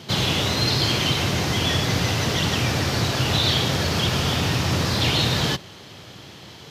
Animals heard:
Blue-headed Vireo, Eastern Wood pewee, Red-eyed Vireo